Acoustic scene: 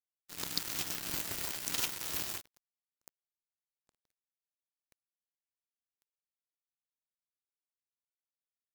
restroom